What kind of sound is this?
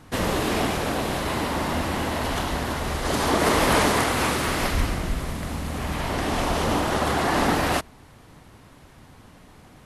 sea wave 3
ocean, seaside, wave, shore, coast